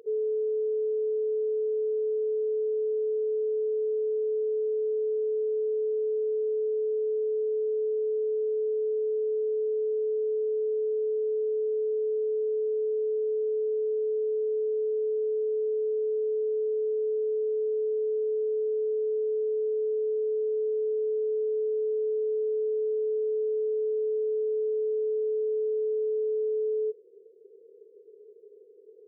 432Hz Sine Wave - 5 minutes
432Hz Solfeggio Frequency - Pure Sine Wave
May be someone will find it useful as part of their creative work :)
tone, gregorian, Pythagoras, solfeggio, frequency, hz